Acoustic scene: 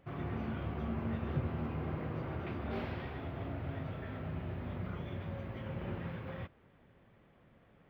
bus